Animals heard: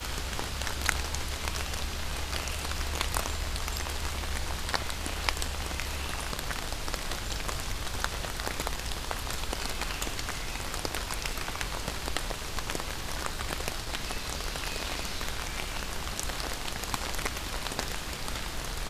American Robin